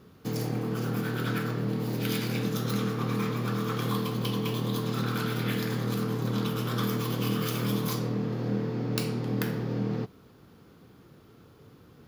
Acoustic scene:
restroom